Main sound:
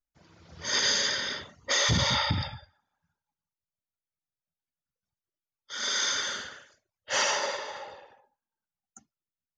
sigh